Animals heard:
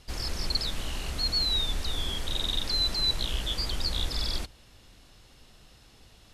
Eurasian Skylark